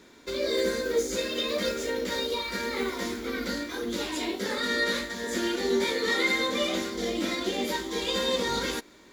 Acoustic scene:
cafe